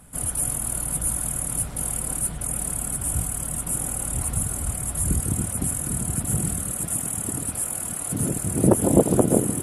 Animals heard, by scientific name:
Atrapsalta furcilla